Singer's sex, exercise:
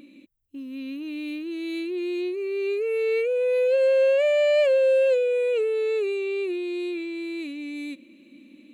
female, scales